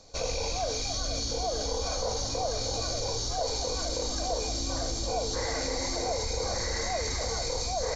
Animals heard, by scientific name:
Boana albopunctata, Boana lundii, Physalaemus cuvieri